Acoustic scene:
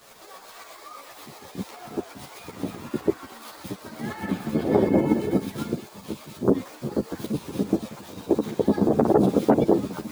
residential area